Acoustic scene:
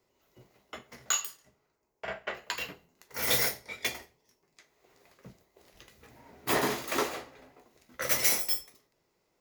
kitchen